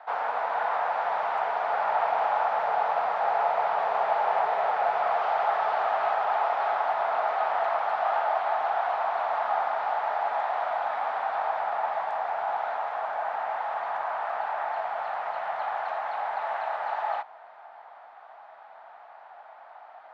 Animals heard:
Northern Cardinal